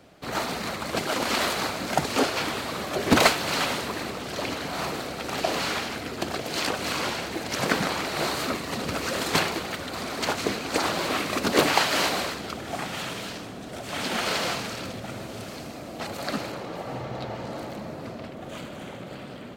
Ocean waves hitting bow of moving boat.
Ocean water splashing against the bow of a slow moving boat on the open ocean in the Pacific Ocean near San Francisco.
boat, ocean, splashing, water-splashing